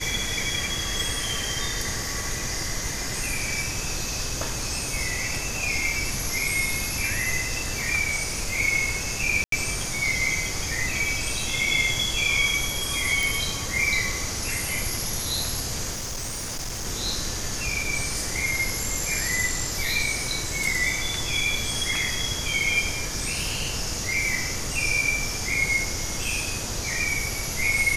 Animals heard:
Amazonian Grosbeak, Amazonian Pygmy-Owl, Cinnamon-throated Woodcreeper